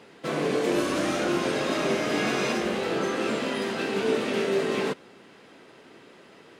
Tokyo - Mall 1
Walking past a pachinko parlour then into a Tokyo shopping mall. Lots of swirling ambient sounds, snatches of radios, toys and TVs. Sounds like it could be processed but isn't. Recorded in May 2008 using a Zoom H4.